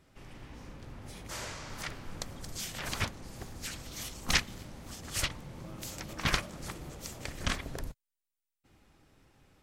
In this sound someone is turning the pages of a catalogue or a newspaper. It has been recorded with the Zoom Handy Recorder H2 very closely to the sound source. It has been recorded in the hall of the Tallers building in the Pompeu Fabra University, Barcelona. Edited with Audacity by adding a fade-in and a fade-out.
newspaper, catalog, paper, book, UPF-CS14, read, tallers, hall, turn, page, university, campus-upf